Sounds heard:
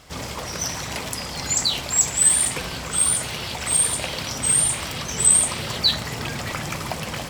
water, bird, wild animals, animal